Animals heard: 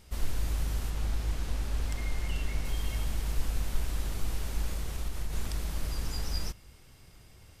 Hermit Thrush, Yellow-rumped Warbler